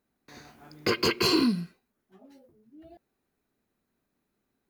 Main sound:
throat clearing